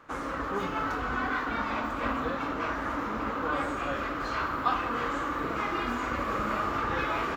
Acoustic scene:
subway station